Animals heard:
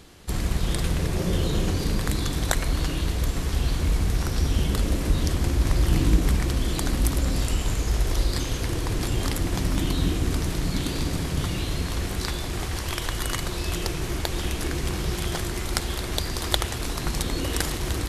Black-capped Chickadee, Eastern Wood-Pewee, Red-eyed Vireo